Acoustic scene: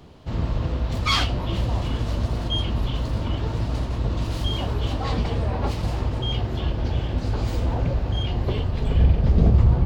bus